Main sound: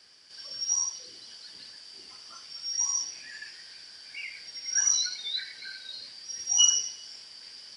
bird chirp